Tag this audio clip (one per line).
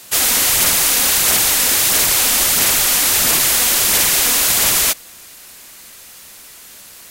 noise
stereo
white